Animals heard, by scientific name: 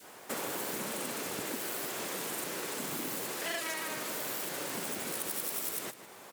Chorthippus binotatus